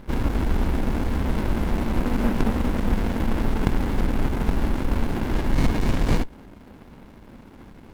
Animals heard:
Swainson's Thrush